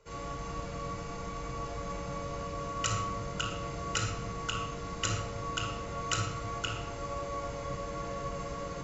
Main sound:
valve